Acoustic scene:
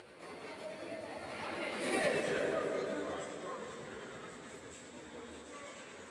subway station